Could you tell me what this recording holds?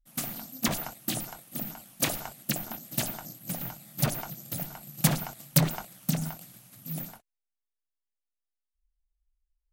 ns monsterfootsteps
A manipulated recording of gravel and walking up wooden stairs to make space themed footsteps